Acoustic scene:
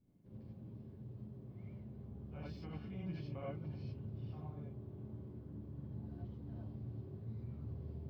car